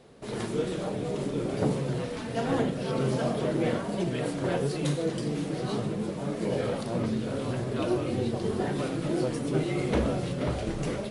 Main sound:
speech